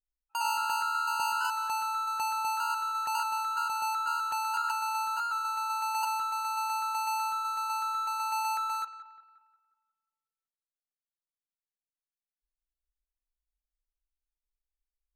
Techno melody
melody, techno